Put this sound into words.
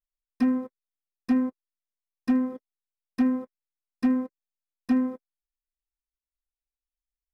Some plucks with old zither instrument recorded at home, retuned in Ableton.
home-recording, rodentg3, Zither